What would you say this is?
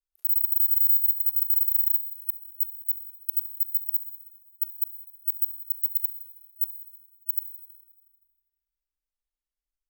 text file opened as raw data
data, raw